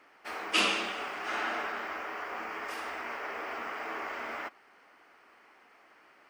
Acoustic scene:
elevator